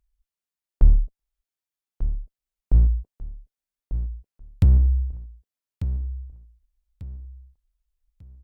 several kicks made in BLOK modular
kick, synth